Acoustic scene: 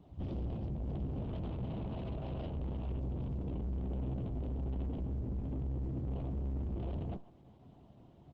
street